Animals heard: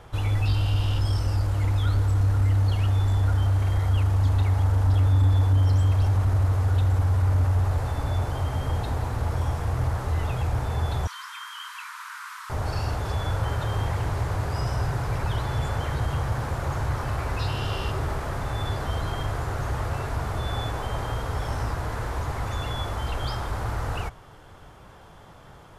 Black-capped Chickadee, Gray Catbird, Red-winged Blackbird